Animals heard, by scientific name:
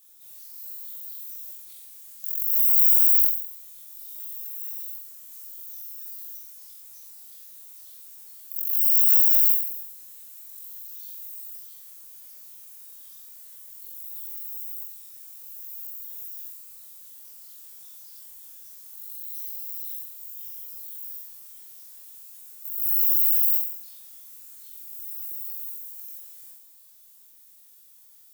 Saga hellenica